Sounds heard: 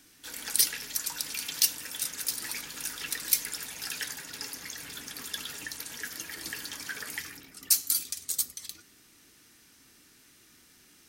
cutlery dishes, running water